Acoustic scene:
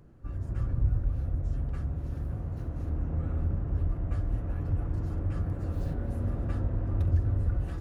car